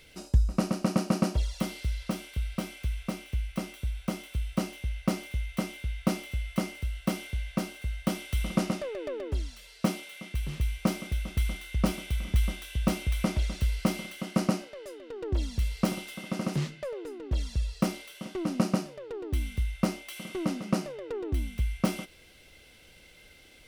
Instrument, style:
drum kit, rock